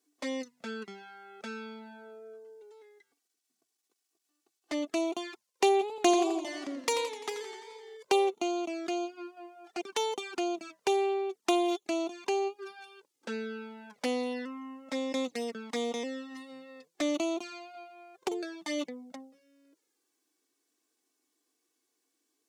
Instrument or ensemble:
acoustic guitar